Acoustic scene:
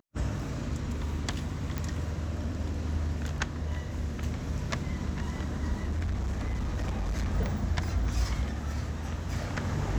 street